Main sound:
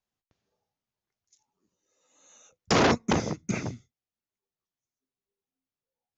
cough